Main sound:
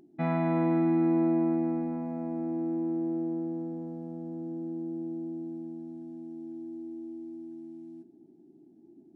guitar